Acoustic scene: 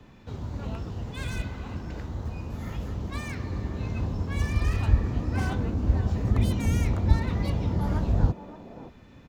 residential area